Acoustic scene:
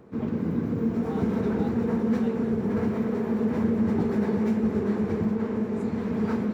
subway